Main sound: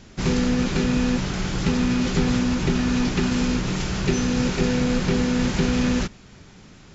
slide rail